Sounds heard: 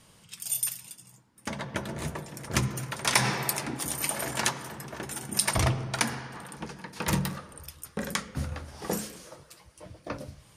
door open close, footsteps, keychain